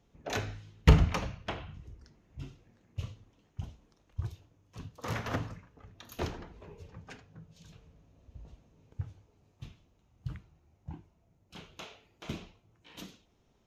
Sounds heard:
door open close, footsteps, window open close